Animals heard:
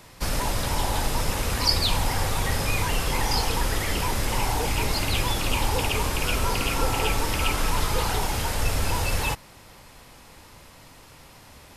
Yellow-breasted Apalis